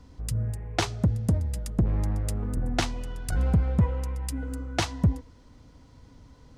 Dark Beat Synth Electro Atmo Ambience Drama Rap Slow Cinematic Music Surround
Ambience, Ambient, Atmo, Atmosphere, Beat, Drone, Electro, Film, Movie, Music, Rap, Slow, Surround